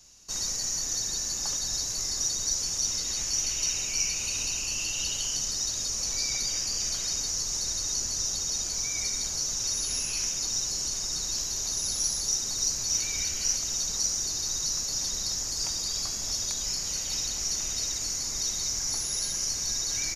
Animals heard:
Black-faced Antthrush, Black-spotted Bare-eye, Buff-breasted Wren, Long-billed Woodcreeper, Spot-winged Antshrike, Striped Woodcreeper